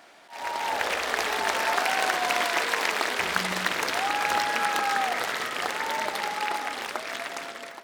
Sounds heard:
applause, human group actions